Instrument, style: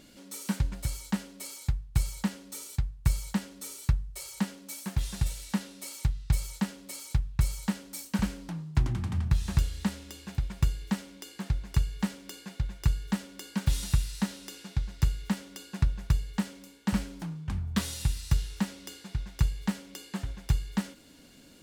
drum kit, jazz